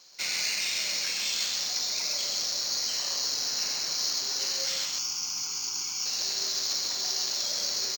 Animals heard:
Gilded Barbet, Gray-fronted Dove, Plumbeous Antbird, Plumbeous Pigeon, Thrush-like Wren